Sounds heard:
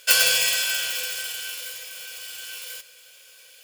hi-hat, cymbal, percussion, musical instrument, music